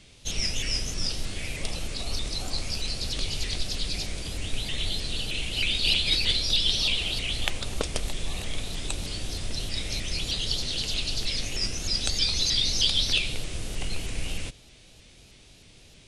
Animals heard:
American Crow, Black-and-white Warbler, Chestnut-sided Warbler, Chipping Sparrow, Mourning Warbler, Red-eyed Vireo, Tennessee Warbler, Yellow-rumped Warbler